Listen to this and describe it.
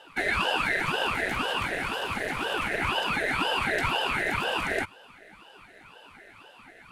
Space alien passing through a doomed vessel.
A short one and half minute intro into the dimension of a space alien passing through a damaged hull section of a doomed vessel.
Hey I have no problem w/ you using it as long as you link it back in your source credits:
Bryan Little
Enjoy and Have Fun!
sound, game, sounding, fx, fire, space, fiction, effects, science